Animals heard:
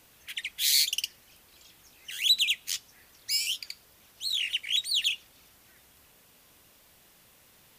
Superb Starling